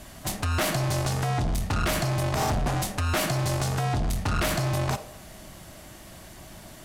manneken + kinch 2
vst slicex combination + manneken sequence + dbglitch effect
beat, hiphop, loops, experimental, drumloops, hip, idm, drumloop, drums, electronica, loop, drum, drum-loop, beats, hop